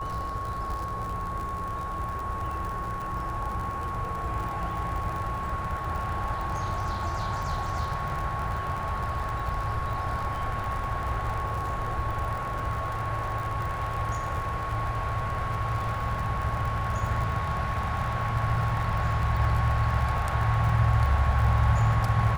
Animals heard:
Ovenbird, unidentified bird